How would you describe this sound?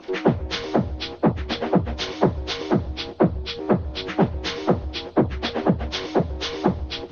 rind a casa
Synth melody loop on detroit-house style drums
kick, dance, drum